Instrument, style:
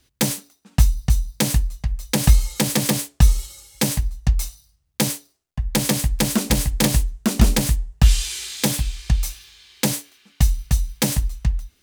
drum kit, funk